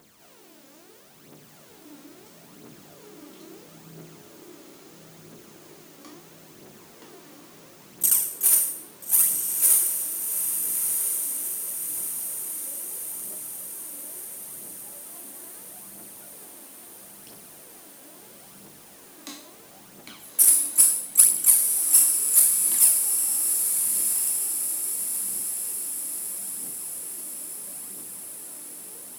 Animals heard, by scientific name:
Liara magna